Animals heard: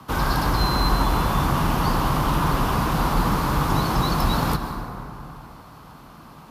Dusky Flycatcher, Green-tailed Towhee, Mountain Chickadee, Mountain Quail